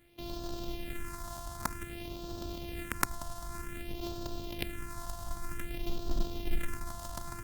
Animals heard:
Hawaii Amakihi